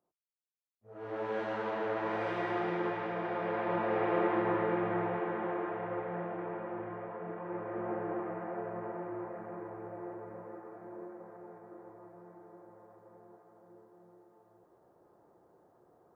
epic brass